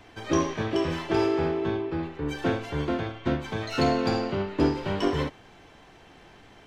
Rogue Strings Rag
Dominic is weird. He can usually keep it together. Not today.
Although I'm always interested in hearing new projects using this loop!
cartoon, chaos, fragment, insane, insanity, motif, music, piano, rag, ragtime, rogue, strings, weird, xylophone